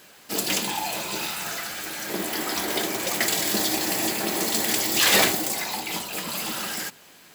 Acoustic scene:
kitchen